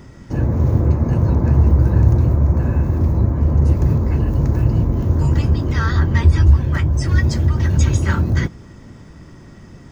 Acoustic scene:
car